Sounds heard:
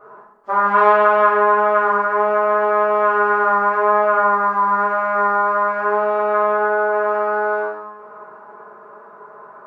trumpet, brass instrument, musical instrument, music